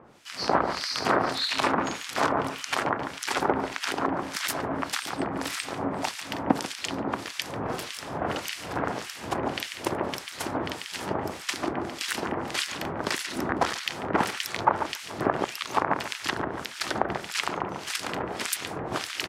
A recording of a walk on a gravel path in Golden Gate Park San Francisco with birds and passing traffic.